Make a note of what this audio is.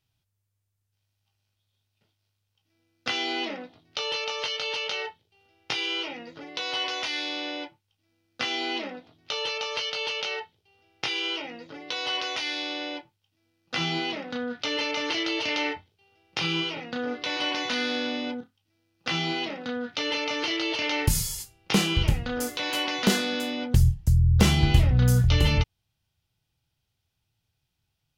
Funk-Rock-Improvisation
It`s a simple music experiment with AbletonLive where I playing on my custom electric-guitar some funk rhythm-chords and power distortion solo. Using drum samples and creating a bass party on my keyboard. Enjoy.
Key - Em.
Tempo - 90 bpm.
abletonlive, experimental, improvisation, improvised, instrumental, live, rock, solo